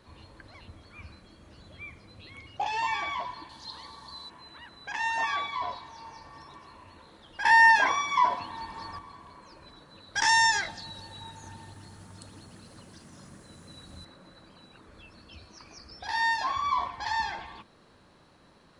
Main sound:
bird chirp